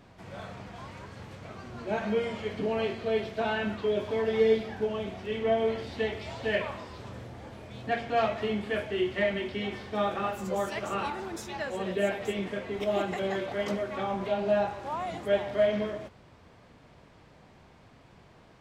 Announcer at a rodeo competition, ending with nice announcement for lady to please meet her family at the VCU tent.